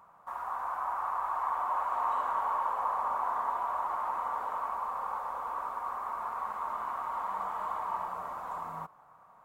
SC Agnews 01 power pylon
Contact mic recording of a power pylon (marked PLM NAJ 1) on Lafayette Street in Santa Clara, California, in the Agnews district by the old sanitarium. Recorded July 29, 2012 using a Sony PCM-D50 recorder with a wired Schertler DYN-E-SET contact mic. Traffic noise, resonance.